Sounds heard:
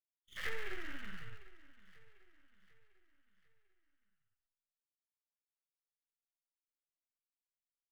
sigh, human voice